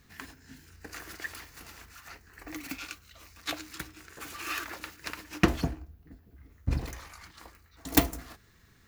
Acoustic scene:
kitchen